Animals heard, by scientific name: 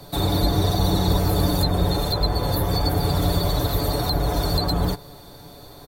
Ornebius aperta